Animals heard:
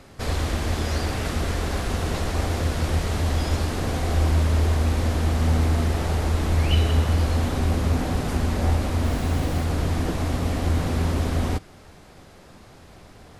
American Goldfinch, Great Crested Flycatcher